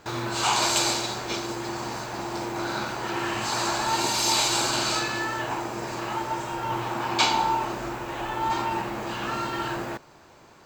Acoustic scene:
elevator